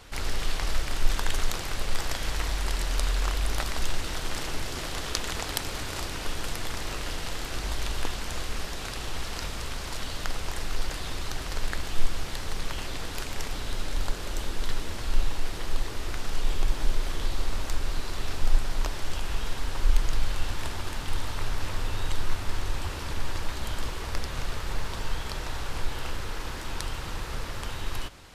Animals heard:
Red-eyed Vireo